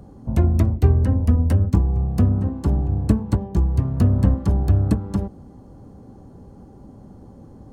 Merx (Market Song)
This is a song designed to augment the bustle of a market, town, or village-center. It is busy, but not intrusive and could be looped.
merchant, theme, video-game-music, video-game, market, fun, background